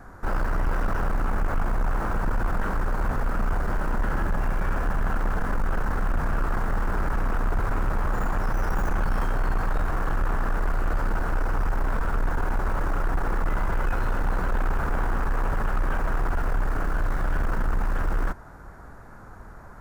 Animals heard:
Brown Creeper, Hermit Thrush, Northern Parula